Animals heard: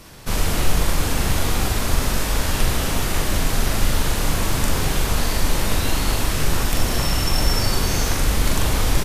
Black-throated Green Warbler, Eastern Wood pewee